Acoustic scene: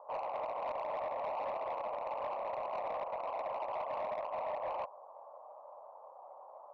residential area